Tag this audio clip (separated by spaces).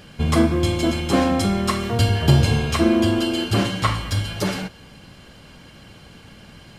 bebop sampled-instruments